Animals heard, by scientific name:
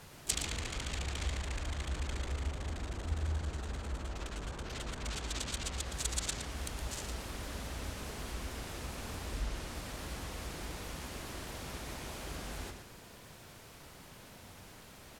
Chorthippus acroleucus